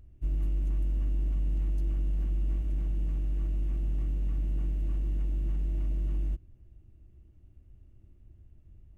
Mic inside the refrigerator.
Can easily be looped.